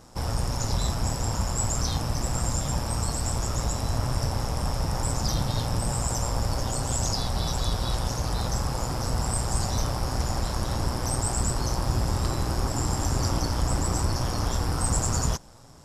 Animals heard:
Black-capped Chickadee